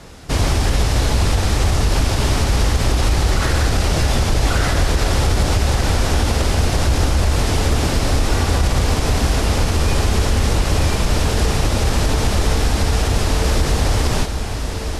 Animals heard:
Red-bellied Woodpecker